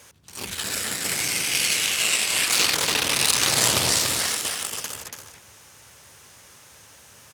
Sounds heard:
tearing